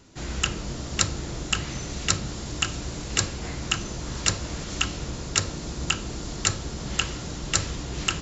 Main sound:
valve